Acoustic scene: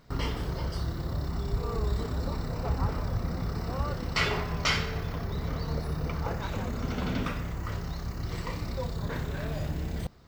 residential area